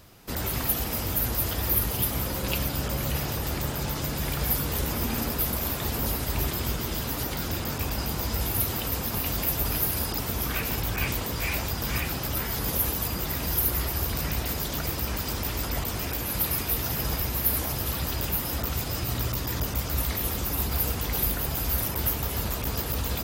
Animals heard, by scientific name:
Caedicia simplex